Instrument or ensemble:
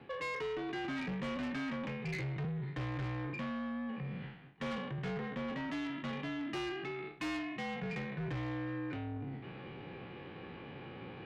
acoustic guitar